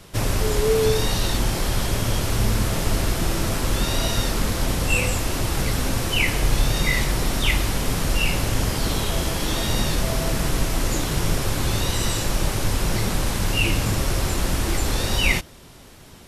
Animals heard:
Streaked Saltator, White-tipped Dove